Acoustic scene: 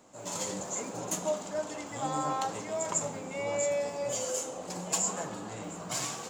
cafe